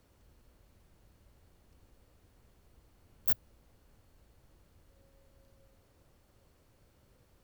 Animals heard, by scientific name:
Phaneroptera falcata